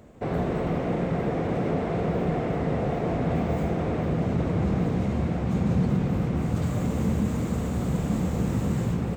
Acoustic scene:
subway